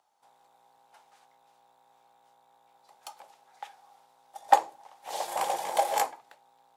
Pulling a steel chair